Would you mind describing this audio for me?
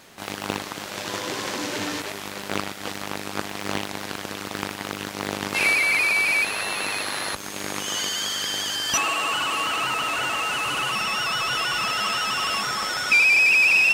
Interesting noises in the shortwave 21m band, around 14kHz.
Sounds like digital communications of some sort.
If you have a shortwave receiver, have a look and see if you can hear them.
21m-band, communication, interesting, noise, radio, short-wave, shortwave, strange, telecom, transmission, unidentified, unknown